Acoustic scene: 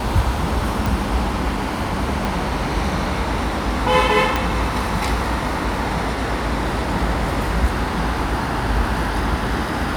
street